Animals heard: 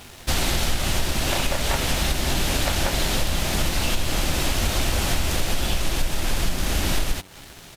Red-eyed Vireo